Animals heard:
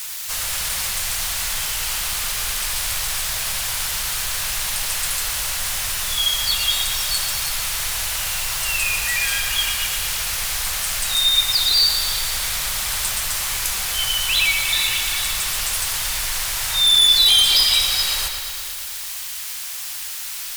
Hermit Thrush